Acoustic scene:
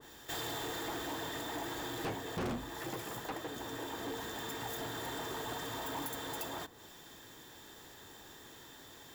kitchen